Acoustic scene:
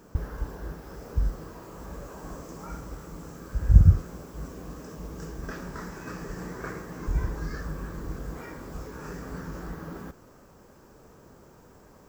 residential area